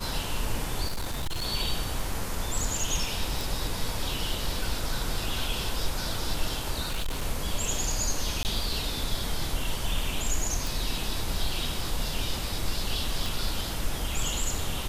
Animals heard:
Black-capped Chickadee, Eastern Wood pewee, Red-eyed Vireo